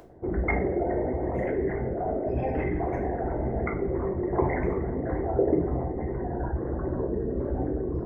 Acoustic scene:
subway station